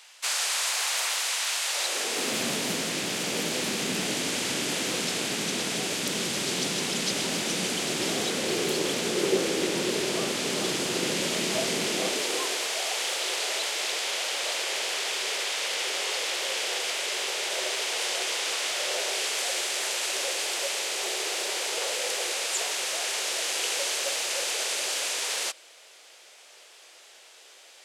This is the recording of an empty field surrounded by forests.
Recorded with Sound Devices 302 + 2x Primo EM172 Omnidirectional mics. This recording is perfectly looped
ambience, birds, calm, field, nature